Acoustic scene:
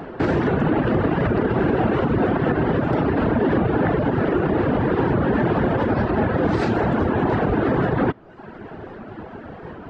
street